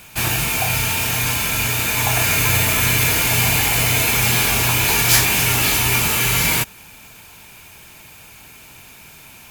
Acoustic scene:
restroom